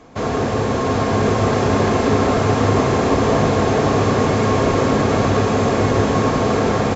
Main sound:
fan